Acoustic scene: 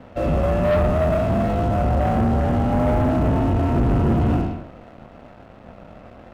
subway